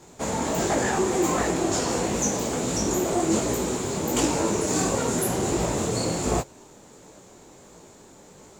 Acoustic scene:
subway station